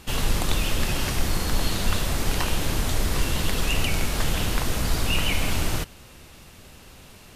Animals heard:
American Robin, Red-eyed Vireo